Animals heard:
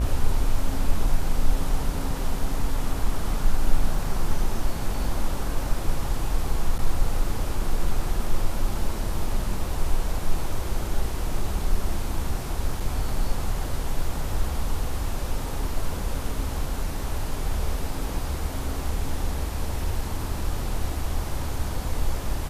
Black-throated Green Warbler